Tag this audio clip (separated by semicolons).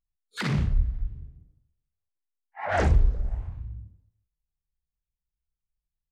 Buff; Game; level; lvl; Positive; Power; up; Video